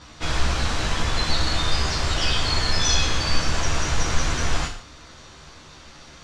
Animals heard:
Blue Jay, Red-eyed Vireo, Winter Wren